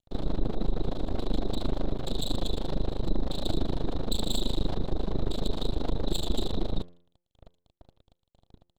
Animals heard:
Red-eyed Vireo, Rose-breasted Grosbeak, Wood Thrush